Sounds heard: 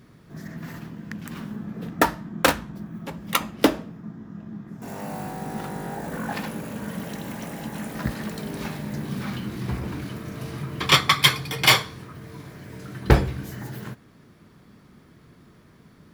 coffee machine, cutlery dishes, footsteps, light switch, running water, wardrobe drawer open close